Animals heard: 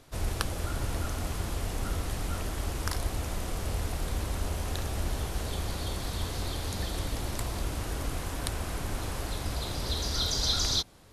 American Crow, Ovenbird